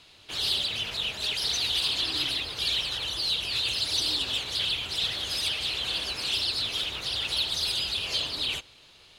sparrows spring street
birds, city, Russia, sparrows, street, town